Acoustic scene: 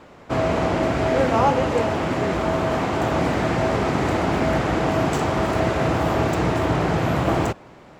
subway station